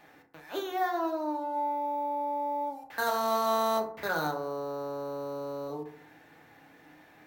FreakenFurby Glitch 08
Samples from a FreakenFurby, a circuit-bent Furby toy by Dave Barnes. They were downsampled to 16-bit, broken into individual cues, edited and processed and filtered to remove offset correction issues and other unpleasant artifacts.